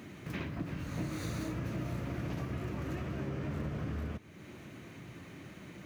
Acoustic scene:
bus